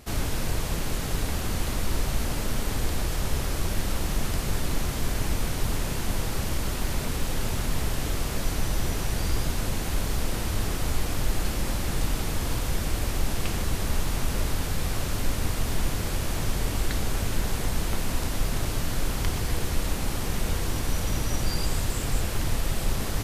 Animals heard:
Black-throated Green Warbler